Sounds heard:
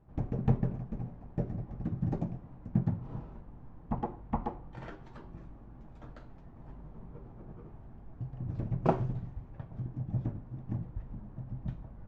keyboard typing